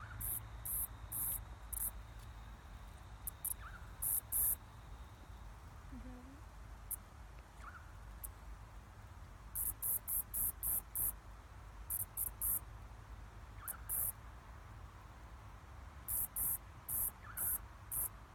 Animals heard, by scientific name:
Atrapsalta fuscata